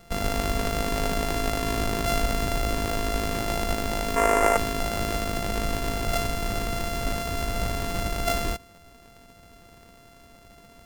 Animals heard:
Boat-billed Flycatcher